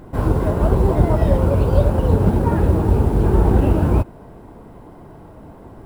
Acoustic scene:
residential area